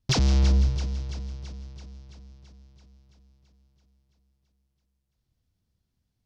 TBBASS C 90bpm
TB303 Bass hit with delay
delay, TB303